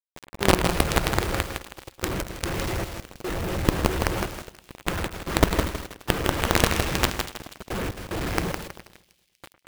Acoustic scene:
bus